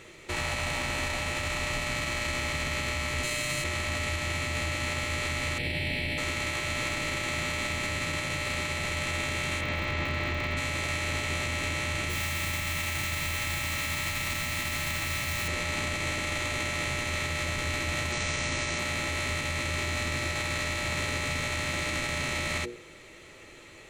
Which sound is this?
A recording of a buzzing light at night.
light, night, field-recording, noise, buzzing